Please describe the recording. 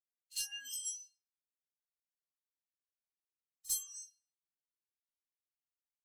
42 Wrench on concrete floor, indoor. 5 impacts
Dropping a 42 wrench on a concrete floor.
RAW file
Recorder: Zoom H6 with XY capsuel